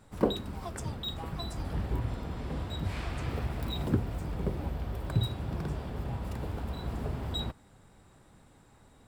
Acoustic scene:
bus